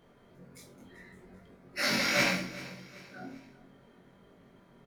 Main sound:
sniff